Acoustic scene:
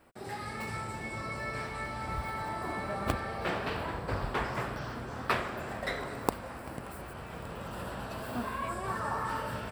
cafe